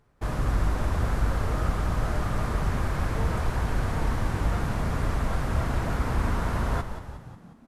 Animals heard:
Canada Goose